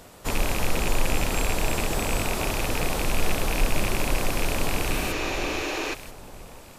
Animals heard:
Golden-crowned Kinglet